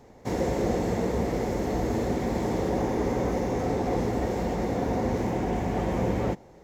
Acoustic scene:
subway